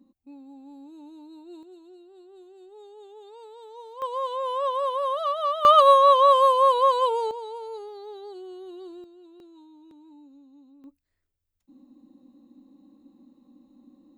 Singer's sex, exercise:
female, scales